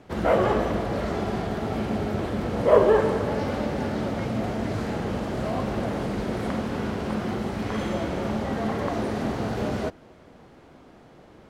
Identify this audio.
4ch surround atmo recording of the Hauptplatz (Main Square) in Graz/Austria. It is a warm summer evening, lots of people are shopping and going about their business. An accordion player can be heard in the midfield, as well as trams from the nearby stop. The recorder is situated in front of the City Hall, facing outward toward the square. People can be heard walking and talking in the arcades of the City Hall in the rear, a dog on the square starts barking toward the end of the recording.
Recorded with a Zoom H2
These are the FRONT channels of a 4ch surround recording, mics set to 90° dispersion.